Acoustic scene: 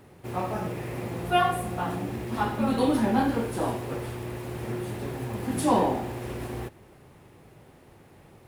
crowded indoor